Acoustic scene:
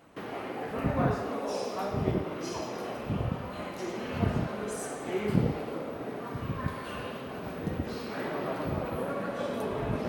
subway station